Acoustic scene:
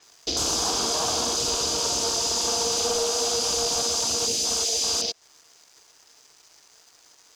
subway station